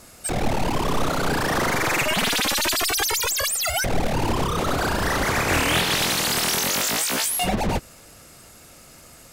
Boson Spinner - 01
spinning, distort, spin, lfo, sweep, oscillator, sound-design, synthesis, ray, sfx, fx, oscillation, wobble, sound-effect, glitchmachines, laser, retro, digital, synth, sci-fi, distorted, modulation, sounddesign, scope, soundeffect, warp, wobbling, sine